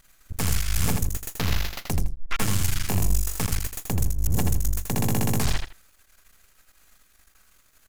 Glitch Loop
bpm, dubstep, glitch, house, snare